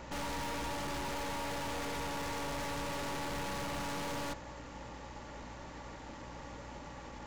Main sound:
fan